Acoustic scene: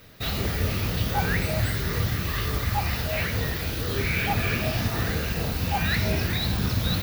park